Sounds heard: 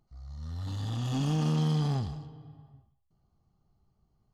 livestock and farm animals and working animals, animal